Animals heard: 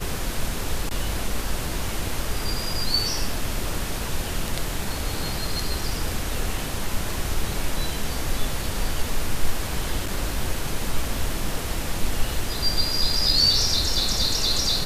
Black-throated Green Warbler, Hermit Thrush, Ovenbird, Red-eyed Vireo, Yellow-rumped Warbler